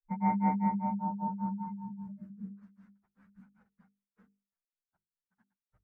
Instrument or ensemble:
harpsichord